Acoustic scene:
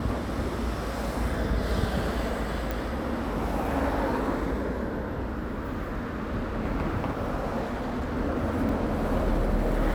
residential area